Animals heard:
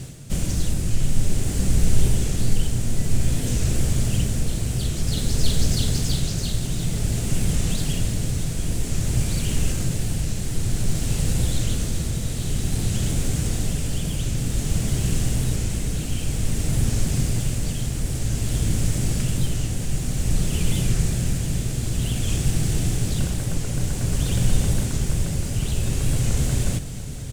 Ovenbird, Red-eyed Vireo, Yellow-bellied Sapsucker